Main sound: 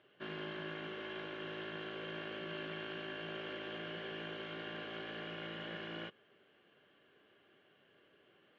ship or boat